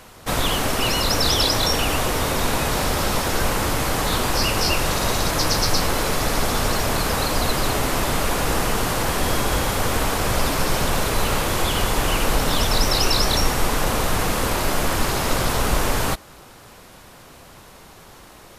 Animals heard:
Fox Sparrow, MacGillivray's Warbler, Mountain Chickadee, Western Tanager, Yellow-rumped Warbler